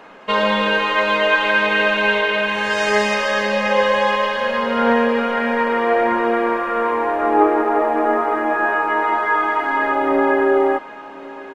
film for a music
made with minilogue and alesis quadraverb and my fingers
ambience, ambient, atmosphere, chill, dreamy, drone, emotional, evolving, film, fingers, heavy, minilogue, oblivion, pad, sad, skyrim, smooth, space, tolkien, wind